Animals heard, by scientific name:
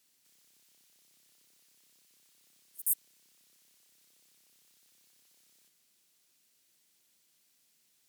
Synephippius obvius